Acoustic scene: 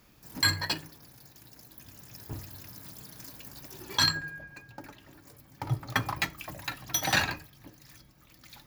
kitchen